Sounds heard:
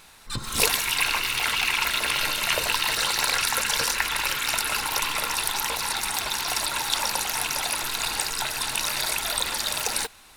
sink (filling or washing), domestic sounds and home sounds